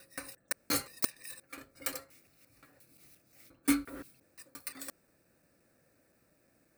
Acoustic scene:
kitchen